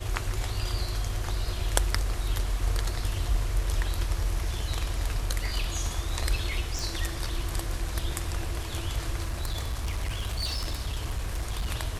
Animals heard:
Eastern Wood-Pewee, Gray Catbird, Red-eyed Vireo